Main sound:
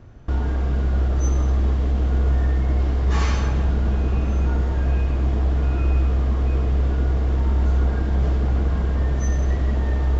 fan